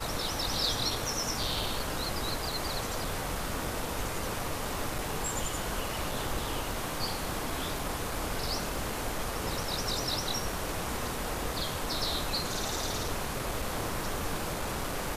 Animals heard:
Dusky Flycatcher, Fox Sparrow, MacGillivray's Warbler, Mountain Chickadee, Western Tanager